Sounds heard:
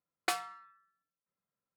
snare drum, drum, percussion, musical instrument, music